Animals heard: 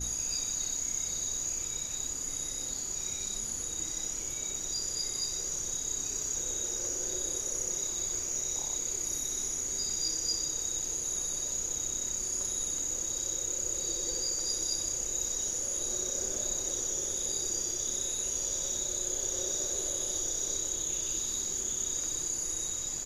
Hauxwell's Thrush, unidentified bird